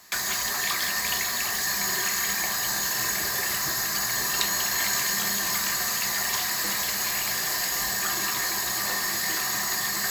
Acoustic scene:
restroom